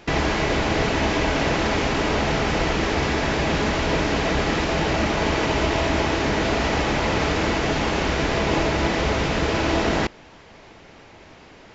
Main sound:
fan